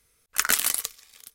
Crunching and squishing a crackly thing. In this case, an egg-shell, but it could be anything you might imagine it being. See the pack description for general background.